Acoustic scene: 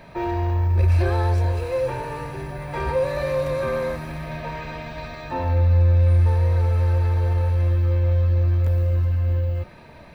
car